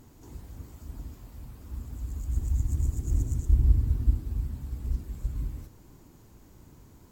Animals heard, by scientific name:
Pseudochorthippus parallelus